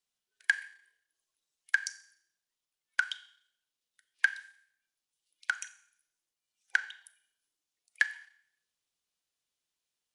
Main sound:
drip